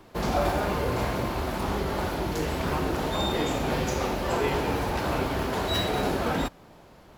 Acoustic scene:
subway station